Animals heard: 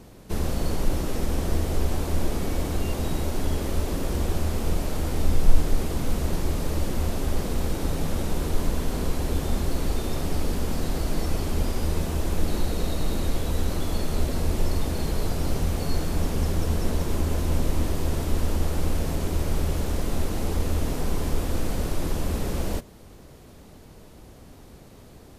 Hermit Thrush, Winter Wren